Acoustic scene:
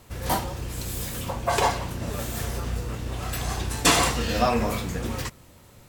restaurant